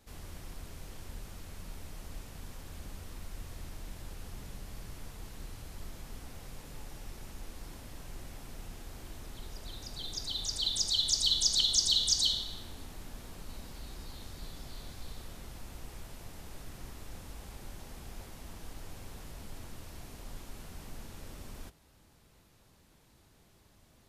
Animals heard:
Ovenbird